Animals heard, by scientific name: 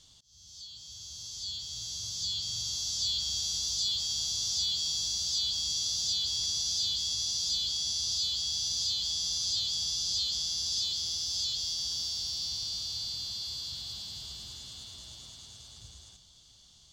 Neotibicen pruinosus